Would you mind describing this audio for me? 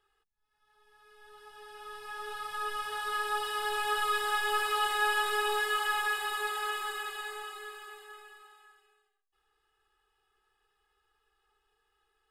Redemption Choir
Pad sound, with an airy choir type feel to it.